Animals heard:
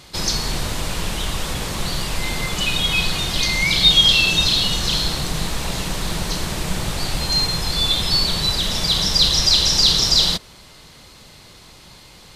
Hermit Thrush, Ovenbird, Red-eyed Vireo